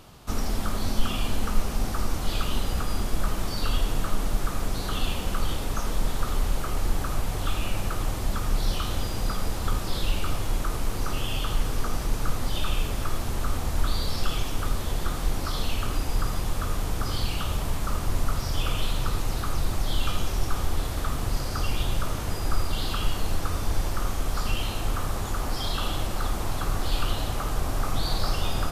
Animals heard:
Black-capped Chickadee, Black-throated Green Warbler, Eastern Chipmunk, Ovenbird, Red-eyed Vireo